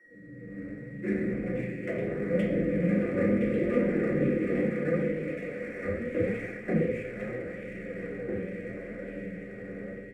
Calling elevator, doos opening, entering elevator, closing doors, elevator running.
elevator, door, lift